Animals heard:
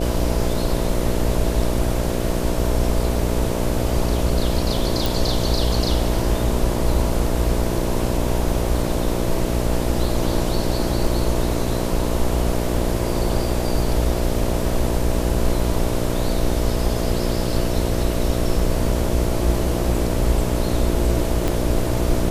American Goldfinch, Black-throated Green Warbler, Ovenbird